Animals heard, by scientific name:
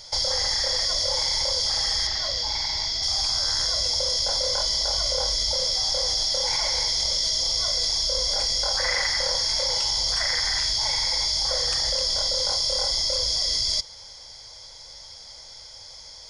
Boana albopunctata, Boana lundii, Physalaemus cuvieri